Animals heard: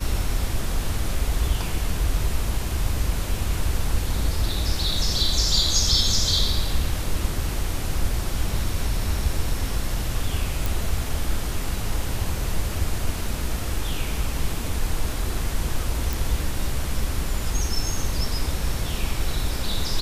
Brown Creeper, Dark-eyed Junco, Ovenbird, Veery